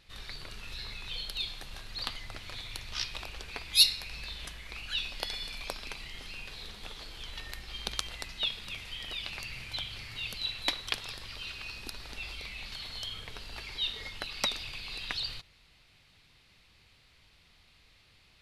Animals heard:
Apapane, Hawaii Amakihi, Iiwi, Red-billed Leiothrix